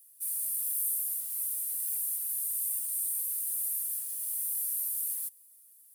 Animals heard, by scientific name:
Rhacocleis germanica